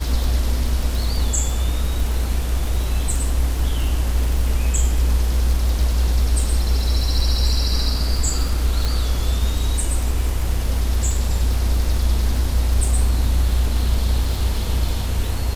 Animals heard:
American Crow, Black-and-white Warbler, Chipping Sparrow, Eastern Wood pewee, Ovenbird, Pine Warbler, Red-eyed Vireo, Unknown